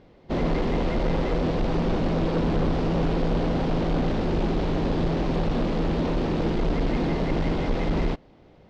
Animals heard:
White-breasted Nuthatch